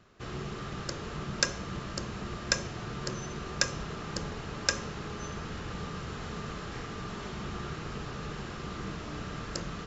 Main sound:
valve